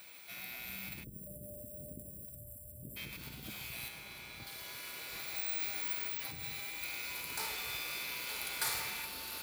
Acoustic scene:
residential area